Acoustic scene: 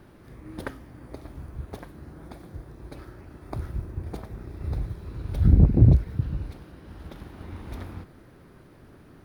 residential area